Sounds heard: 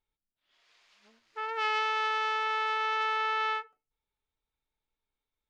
trumpet, brass instrument, musical instrument, music